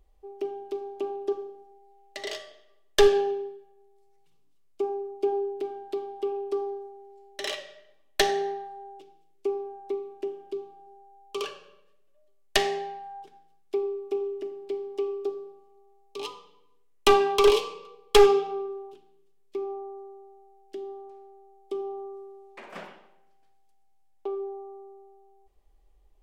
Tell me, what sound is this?
En el taller de Jaime Esquerdo, constructor de hangs.
Suenan las notas y el martilleo sobre la chapa de hierro para afinar el instrumento.
Se puede oír al artesano tocar un poco al final.
Invierno del 2015.
At the workshop of Jaime Esquerdo, hang maker.
Sound of the notes and hammering on the steel plate while tuning the instrument.
You can hear the craftsman play a little at the end.
Winter of 2015.